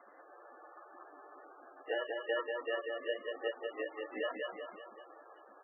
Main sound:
cough